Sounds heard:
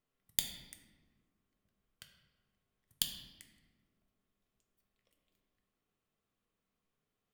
fire